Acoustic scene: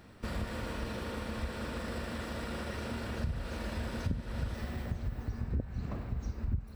residential area